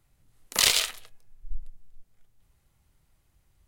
Small Metal Objects Falling
chain, dropping, falling, impact, marbles, metal, toys